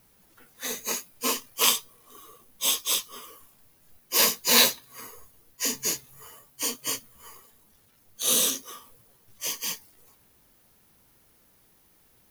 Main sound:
sniff